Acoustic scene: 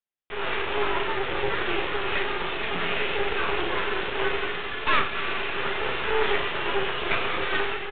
restaurant